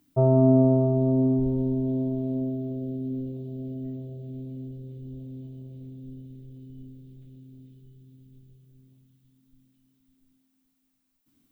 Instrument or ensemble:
folk harp